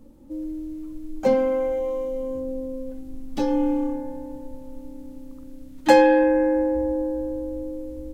Harp Improvisation Just Take the pieces you need Raw from recording
Plucked, Improvisation, Strings, Ethnic